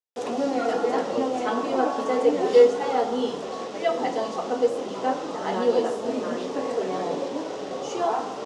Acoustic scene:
cafe